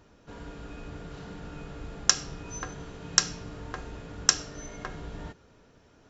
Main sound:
valve